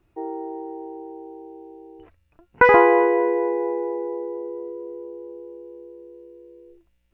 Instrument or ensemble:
electric guitar